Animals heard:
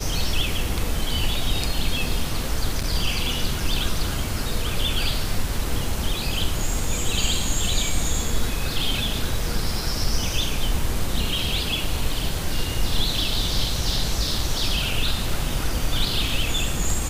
Black-and-white Warbler, Black-throated Blue Warbler, Hermit Thrush, Ovenbird, Red-eyed Vireo